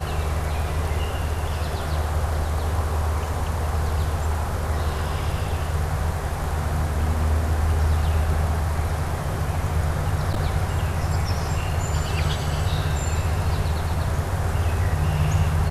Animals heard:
American Goldfinch, Northern Cardinal, Red-winged Blackbird, Song Sparrow